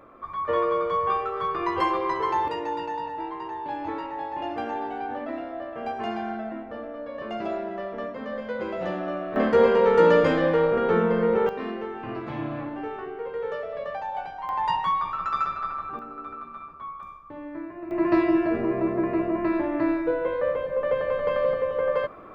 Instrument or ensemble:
solo piano